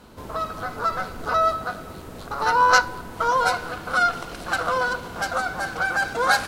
Geese at a small german lake
Geese quacking at a small german lake. Recorded from a distance.